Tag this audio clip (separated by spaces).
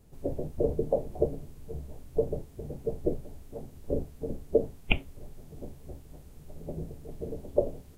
strange attic vent odd field-recording noise weird house bathroom rattling ceiling fan